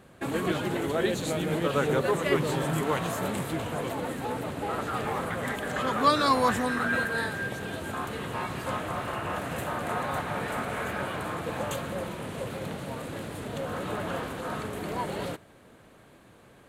russian police
At the 9th of may in Saint Petersburg, Russia. Celebration of the End of World War Two. Polic is trying to keep people away from walking on the streets. This officer knows how to play its siren.